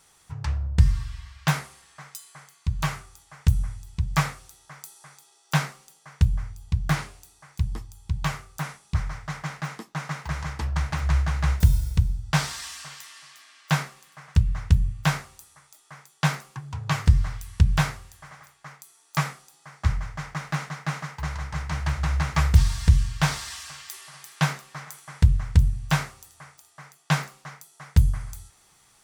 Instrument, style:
drum kit, rock